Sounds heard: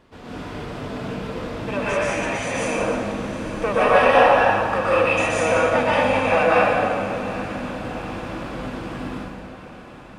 subway and metro and underground, rail transport, vehicle